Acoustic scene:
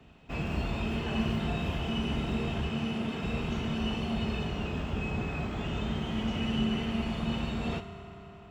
subway